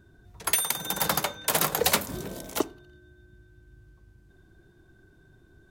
An old manual cash register open and close, a coin rattle and whirr
would love to see where and how it's being used.